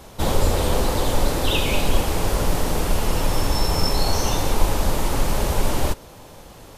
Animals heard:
Black-throated Green Warbler, Ovenbird, Red-eyed Vireo